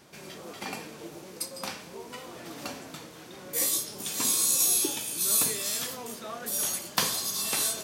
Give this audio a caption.
workers cuban +bandsaw
Group of cuban men working on a small new building beside other buildings. bandsaw cutting stuff often heard over the chatter, chipping sounds, and light, offmic traffic.
bandsaw, construction, crowd, cuba, walla, workers